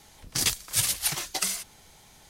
Metal scrape and slide
cloth, object, metal, fabric, swish